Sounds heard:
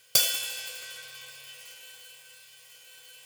hi-hat, cymbal, percussion, musical instrument, music